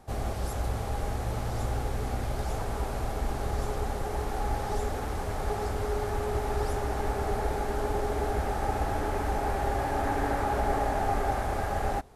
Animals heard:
Wood Duck